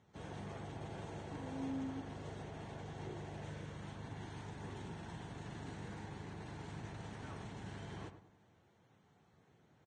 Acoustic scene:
bus